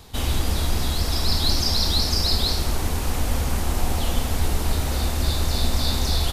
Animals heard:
Blue-headed Vireo, Common Yellowthroat, Ovenbird